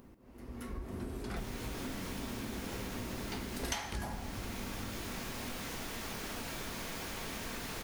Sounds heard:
sliding door, slam, door, domestic sounds and home sounds